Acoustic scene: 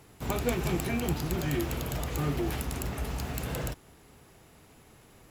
crowded indoor